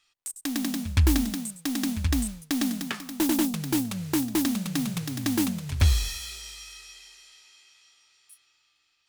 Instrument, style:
drum kit, hiphop